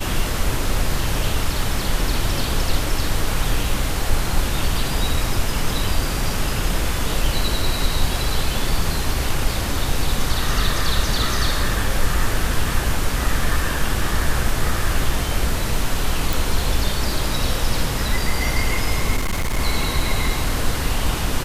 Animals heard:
American Crow, Ovenbird, Pileated Woodpecker, Red-eyed Vireo, Winter Wren